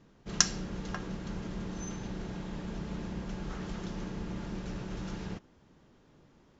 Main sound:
valve